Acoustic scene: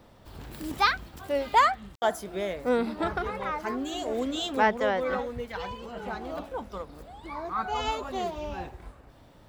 park